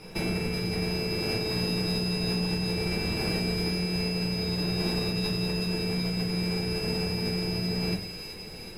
buzz hum electric industrial pump room
buzz, industrial, hum, room, electric, pump